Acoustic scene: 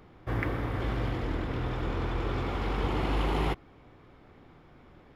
street